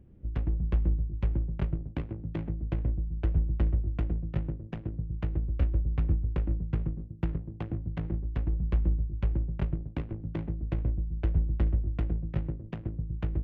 90s DUB BASS
low, edm, wobble, dubstep, bass, sub, LFO, effect, free-bass, Dub, Wobbles